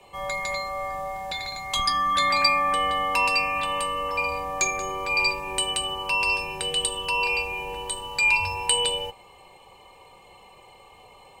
Testing combination of a new Rode NT55 (matched pair with cardio capsules) and Olympus LS-100 (directly via XLR and +48 phantom). Since these are new capsules, I don't know if this clicking sound on one of the capsules - is something that will be gone after some time of work (capacitator release/charge), or if this is faulty capsule. It is the capsule, because I moved it between cables and mic bodies and inputs and devices. Olympus requires gain at 7+ on Hi settings. But these mics are great anyway, so if the capsule is damaged, I will rather opt for replacement than return.